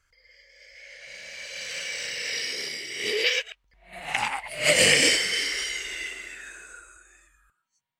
Demon Dying 1
A simple sound of a demon or paranormal creature dying or choking.
expire, die, choke, scary, horror, paranormal, ghostly, spectre, ghost, creepy, choking, evil, dying, demon, nightmare, devil, hiccup, spooky